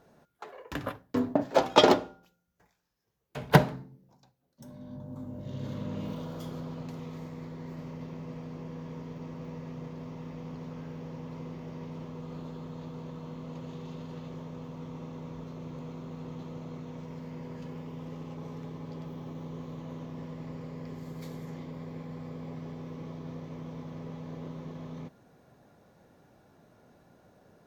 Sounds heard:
cutlery dishes, microwave